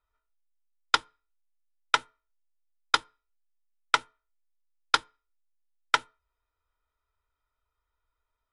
Wittner 60 BPM
Wooden Wittner metronome at 60 BPM, approx 1 minute duration.
60-bpm, clock, minutes, seconds, tick-tock, time, wittner-metronome